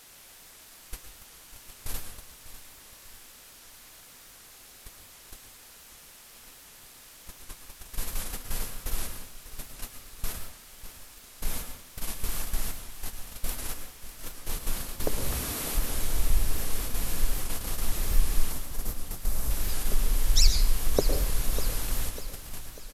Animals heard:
Hawaii Amakihi